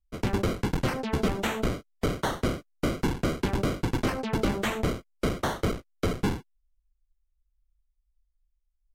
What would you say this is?
Bitty Boss
A classic 8-bit music made using beepbox.
8-bit, robotic, electronic, chiptune, 8, music, boss, bit, game, computer, games, 1980s, 8bit, robot